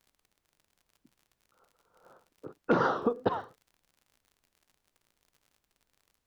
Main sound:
cough